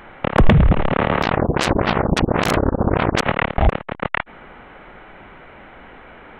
13. Quirkly spittle noise.
noise, processed, electronic